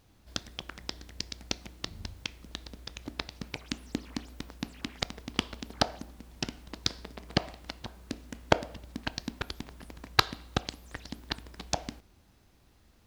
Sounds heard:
hands